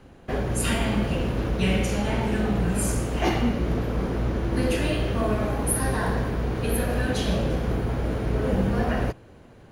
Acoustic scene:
subway station